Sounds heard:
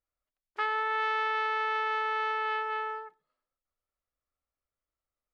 trumpet, brass instrument, musical instrument, music